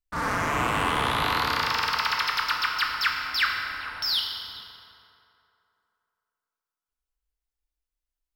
Trap Digital Shot 10 Too many beans
Funny Dub Siren.
Weird computer effect.